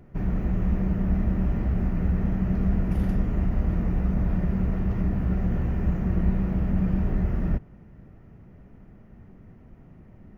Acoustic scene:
bus